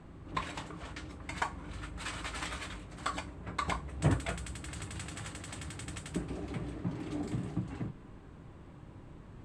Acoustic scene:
kitchen